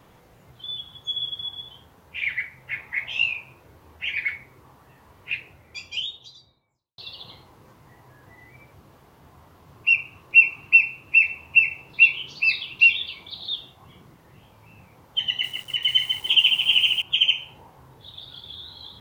The loud and clear song of a Song Thrush.
bird, birds, bird-song, birdsong, field-recording, nature, song-thrush, spring, thrush